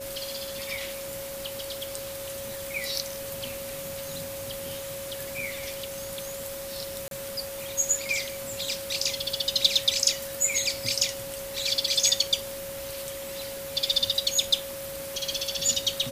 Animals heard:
Mariqua Sunbird, Red-rumped Swallow